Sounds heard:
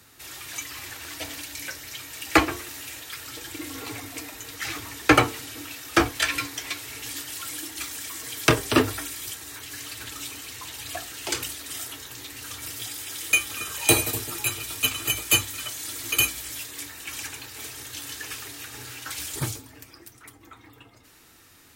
cutlery dishes, running water